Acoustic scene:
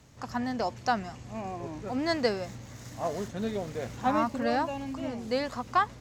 crowded indoor